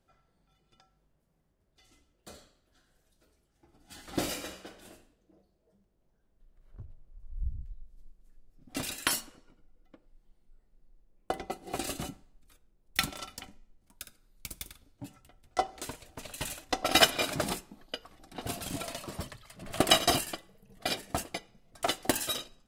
completing the cooking light blemishes, applying to the plate and throwing dishes in the sink
applying, blemishes, completing, cooking, dishes, light, plate, sink, throwing